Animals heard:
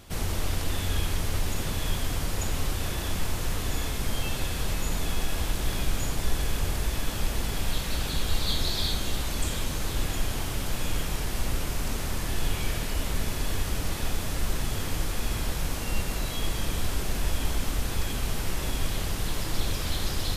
Blue Jay, Hermit Thrush, Ovenbird